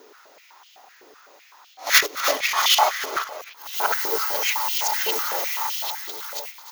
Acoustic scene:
kitchen